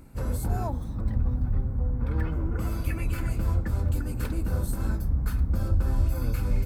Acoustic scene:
car